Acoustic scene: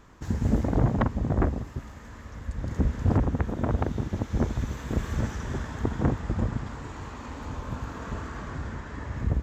street